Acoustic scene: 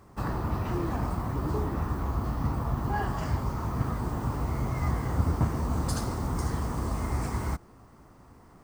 park